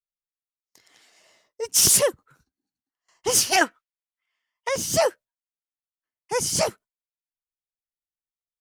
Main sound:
sneeze